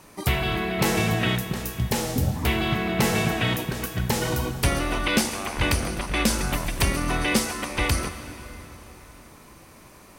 Music Pieces
Some loop-able and transition sound pieces made by me using sound bites from Jason Levin. Some are Loop-able and some are stand alone, If you make anything please share it, I'd love to see it :)